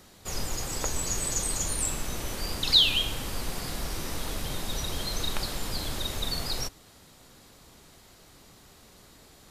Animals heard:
Black-throated Blue Warbler, Black-throated Green Warbler, Blackburnian Warbler, Blue-headed Vireo, Winter Wren